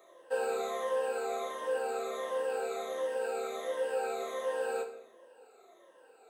Created using spectral freezing max patch. Some may have pops and clicks or audible looping but shouldn't be hard to fix.
Sound-Effect, Perpetual, Soundscape, Everlasting, Background, Atmospheric, Still, Freeze